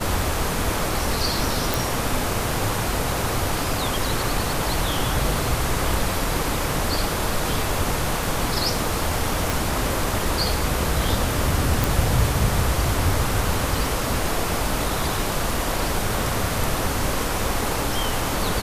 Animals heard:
Dusky Flycatcher, Fox Sparrow, MacGillivray's Warbler